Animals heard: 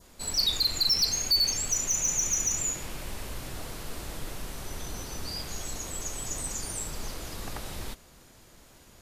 Black-throated Green Warbler, Blackburnian Warbler, Ovenbird, Winter Wren